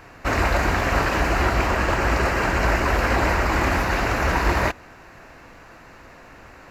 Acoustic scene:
park